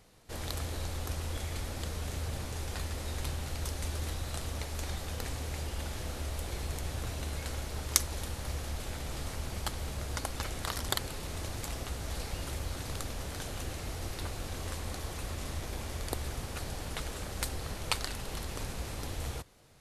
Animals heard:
unidentified bird